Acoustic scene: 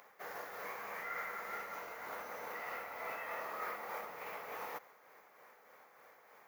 elevator